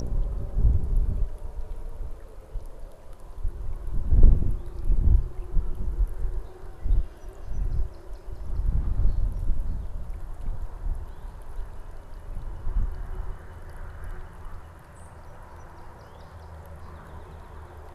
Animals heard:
Northern Cardinal, Song Sparrow, unidentified bird